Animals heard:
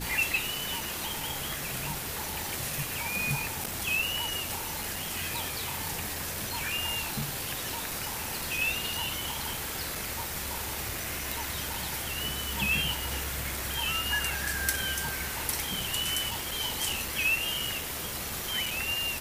Blue-naped Mousebird